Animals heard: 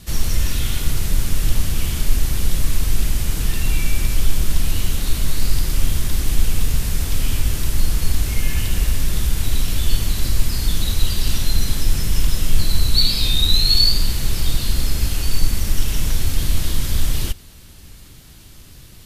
Black-throated Blue Warbler, Eastern Wood pewee, Ovenbird, Red-eyed Vireo, Winter Wren, Wood Thrush